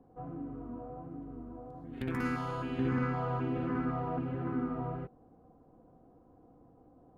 Acoustic Ambient Guitar - 78Bpm - 1
Deep and evolving acoustic guitar sample.
Gear used:
Maquina del tiempo Mdt6 Delay - Dedalo (Argentinian pedals)
Modulo Lunar Phaser - Dedalo
Hummingverb Reverb - MBS efectos (Argentinian Pedals)
Mr Smith Delay - MBS efectos
Ibanez electroacustic PF17ECE
Apogee Duet 2
Ableton Live
Frontier Self adaptive Limiter - D16 Group Audio Software
Like it ?
w3ird0-d4pth
dreamy, phaser, experimental, drone, delay, acoustic, reverb, acousticguitar, evolving